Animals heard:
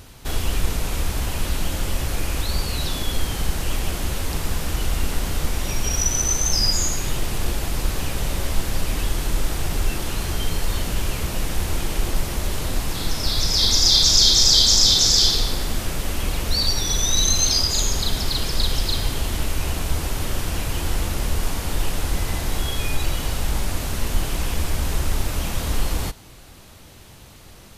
Black-throated Green Warbler, Eastern Wood pewee, Hermit Thrush, Ovenbird, Red-eyed Vireo